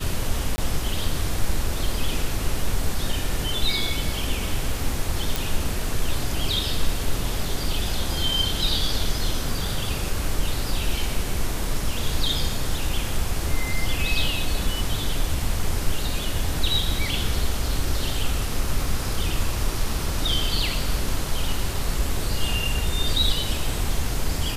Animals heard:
Hermit Thrush, Ovenbird, Red-eyed Vireo